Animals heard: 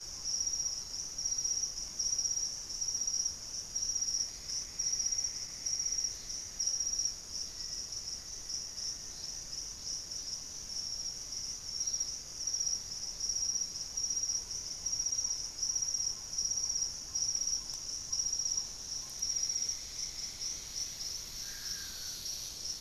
Black-faced Antthrush, Ferruginous Pygmy-Owl, Golden-green Woodpecker